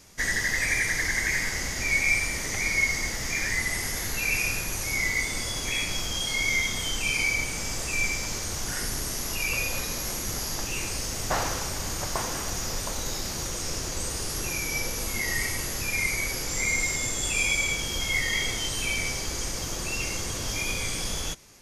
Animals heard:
Amazonian Grosbeak, Amazonian Motmot, Cinnamon-throated Woodcreeper, Hauxwell's Thrush, Royal Flycatcher, unidentified bird